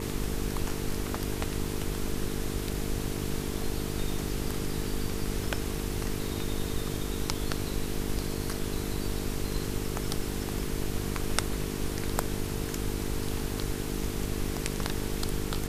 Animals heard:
Winter Wren